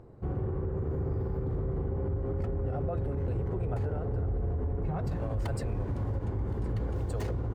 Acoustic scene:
car